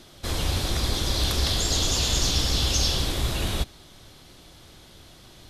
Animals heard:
Black-capped Chickadee, Ovenbird, Red-eyed Vireo, Veery